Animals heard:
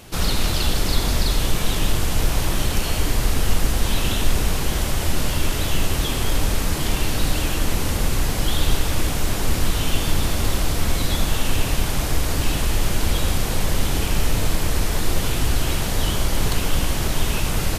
Blue-headed Vireo, Ovenbird, Red-eyed Vireo